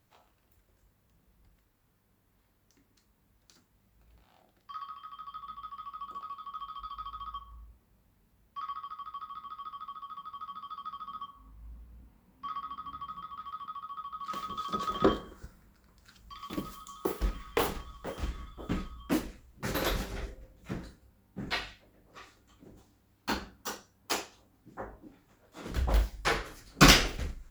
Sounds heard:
door open close, footsteps, light switch, phone ringing